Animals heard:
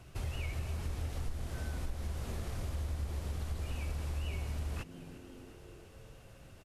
American Robin, Blue Jay